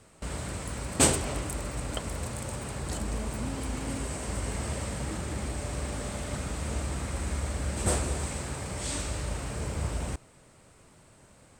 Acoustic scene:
street